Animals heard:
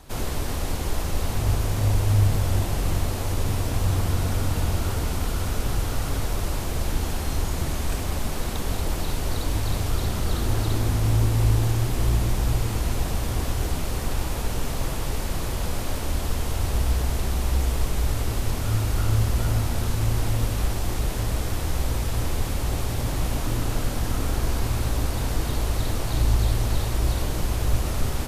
American Crow, Blackburnian Warbler, Ovenbird